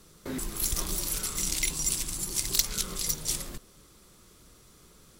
Sonido de llavero en movimiento.